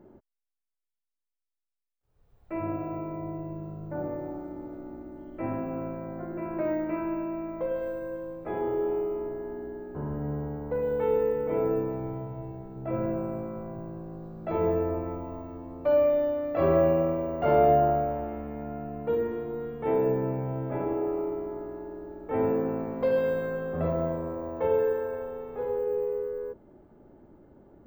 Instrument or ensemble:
solo piano